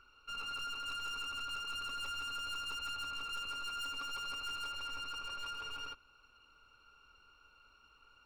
violin tremolo F5
tremolo, violin